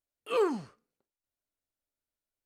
Damage Hit Voice Vocal
Getting hit by something and screaming.
scream, man, human, expression, vocal, videogame, voice, vocals, damage, male, hit